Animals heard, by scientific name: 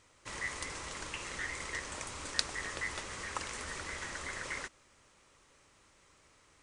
Boana bischoffi